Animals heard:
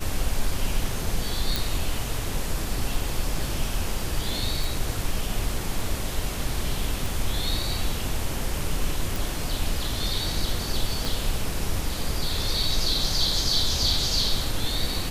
Hermit Thrush, Ovenbird